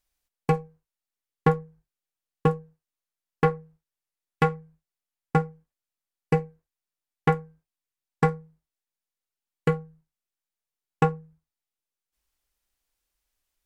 Steel Tube Strikes
A mono recording of a steel tube being struck by hand at one end, the other end pointing towards the mic.